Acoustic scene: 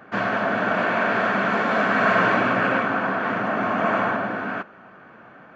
street